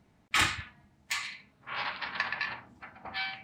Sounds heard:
squeak